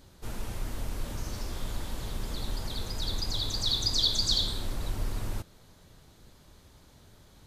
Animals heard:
Black-capped Chickadee, Ovenbird